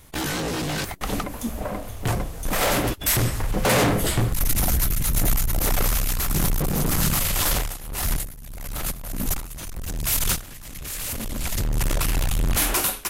French students from